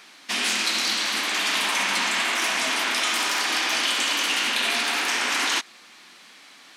reverbed subway